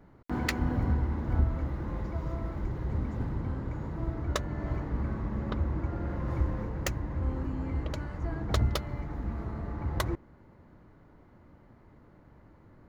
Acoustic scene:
car